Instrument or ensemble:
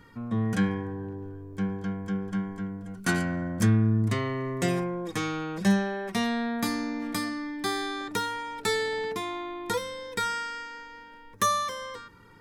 acoustic guitar